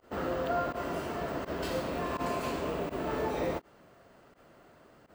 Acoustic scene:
restaurant